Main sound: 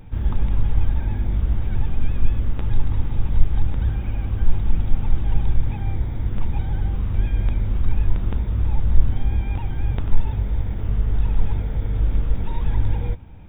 mosquito